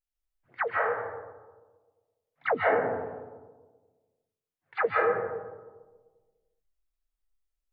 Laser blast x3
The sound of a "Star Wars" style laser gun firing off 3 separate blasts.
Created using a metal slinky.
ray-gun, science, shooting, zap, fiction, blaster, fire, retro, shoot, starwars, space, ray, weapon, gun, shot, lazer